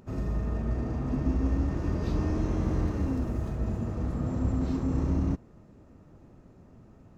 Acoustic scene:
bus